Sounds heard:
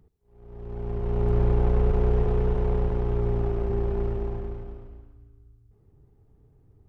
engine, car, motor vehicle (road), vehicle